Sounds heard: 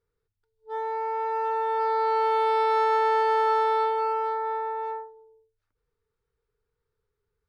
wind instrument and woodwind instrument, musical instrument, music